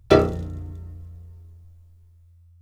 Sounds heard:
piano, keyboard (musical), musical instrument, music